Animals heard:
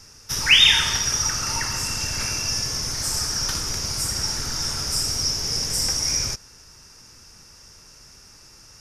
Black-faced Antthrush, Screaming Piha, Thrush-like Wren